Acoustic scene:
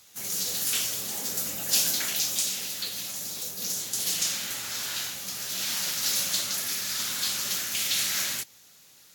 restroom